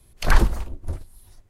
A refrigerator door opening from the exterior.
Recorded with a Zoom H1 Handy Recorder.